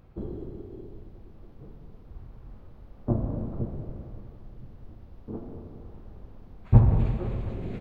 bm Monster
Sound of monster approaching from the distance. Created with sounds of doors, crunching chips, breaking glass, and footsteps.